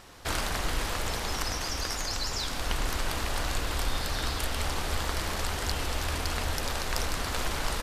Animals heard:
Chestnut-sided Warbler, Mourning Warbler